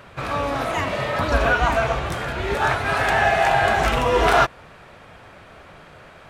domingo familiar por la educacion 07 - y va a caer
hay plata pal papurri y no para estudiar
y va a caer la educacion de pinochet
chile, crowd, domingo, educacion, estudiantil, familiar, movimiento, ohiggins, park, parque, publico, recital, santiago